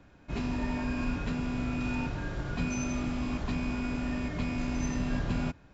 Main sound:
slide rail